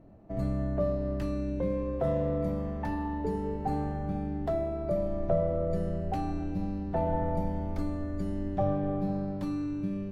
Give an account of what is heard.
Sad Guitar Piano Music
Title: Maybe Tomorrow is Different
Genre: Emotional
I was making theme music of the game and it got rejected lol.
Anime, Drama, Emotional, Guitar, Mood, Music, Piano, Relax, Sad